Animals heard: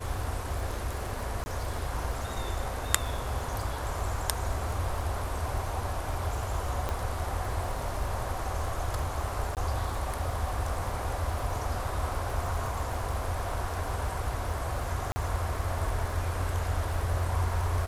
Black-capped Chickadee, Blue Jay